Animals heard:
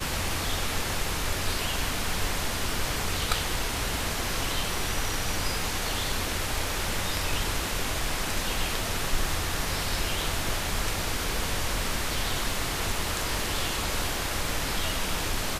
Black-throated Green Warbler, Red-eyed Vireo